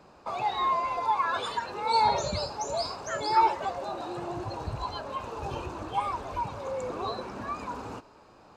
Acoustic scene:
park